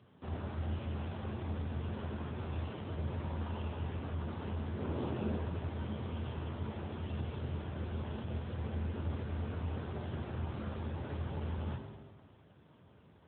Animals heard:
Ovenbird, Pine Warbler, Red-eyed Vireo